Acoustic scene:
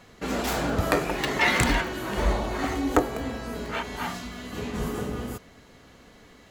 cafe